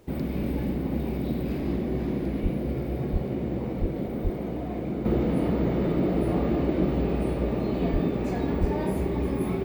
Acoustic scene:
subway